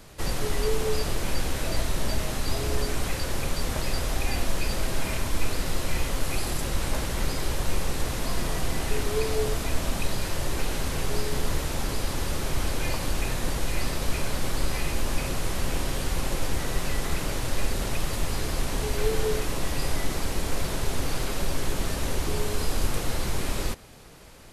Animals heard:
White-tipped Dove